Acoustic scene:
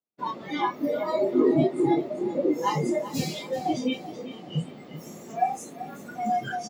subway